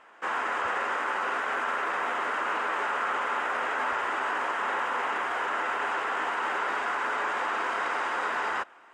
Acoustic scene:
elevator